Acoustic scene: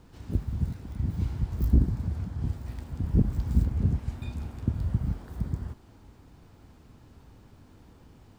residential area